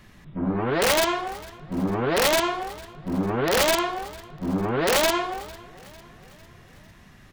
Funky Alarm
Created using Audacity